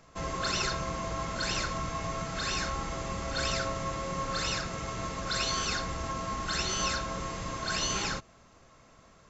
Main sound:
slide rail